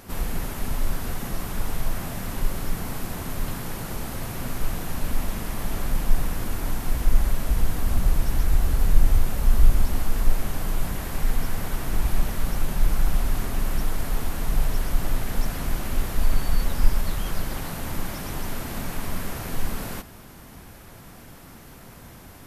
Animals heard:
White-crowned Sparrow